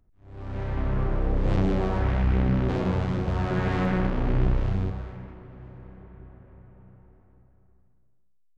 Initial patch created in Ableton Operator. Resampled and processed in Ableton Live.
Dark, Synth, Ambient, Drone